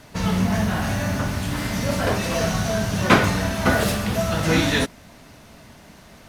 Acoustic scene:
restaurant